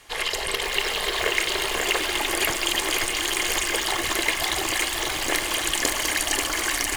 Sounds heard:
sink (filling or washing), water tap and faucet, domestic sounds and home sounds